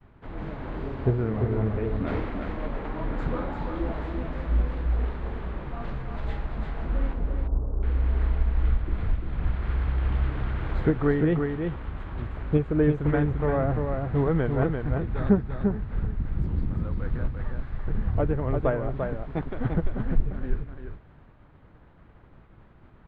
Maida Vale - Bike Bell by Church